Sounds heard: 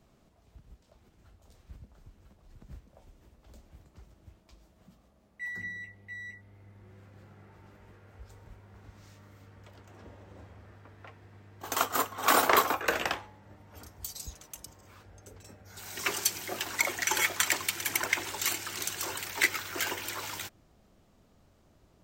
cutlery dishes, footsteps, microwave, running water, wardrobe drawer open close